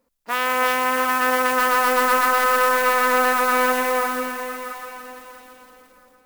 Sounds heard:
trumpet, brass instrument, musical instrument, music